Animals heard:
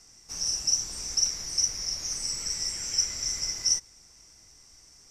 Black-faced Antthrush, Buff-breasted Wren, Cinnamon-throated Woodcreeper